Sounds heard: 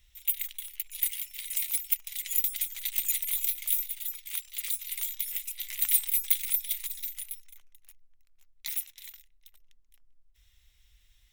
keys jangling, domestic sounds and home sounds